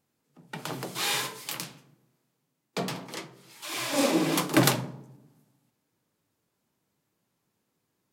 Dryer lint screen
The lint screen being pulled out of my dryer and re-inserted. Slowing it down to half speed makes it sound like heavy machinery coming to a halt.
insert, remove, machine, appliance, clunk